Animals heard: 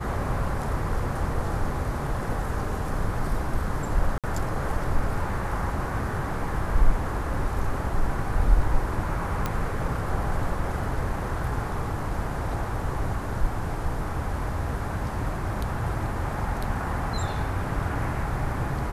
Black-capped Chickadee, Northern Flicker